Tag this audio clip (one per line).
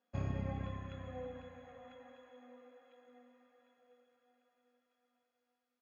creepy
digital
drama
dramatic
electronic
haunted
hit
horror
metal
scary
sci-fi
shock
sinister
spooky
sting
surprise
suspense
synth
terror
thrill